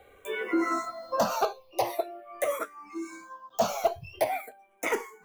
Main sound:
cough